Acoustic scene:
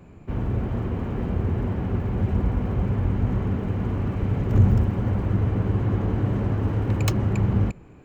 car